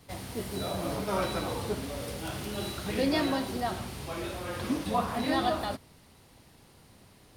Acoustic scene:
restaurant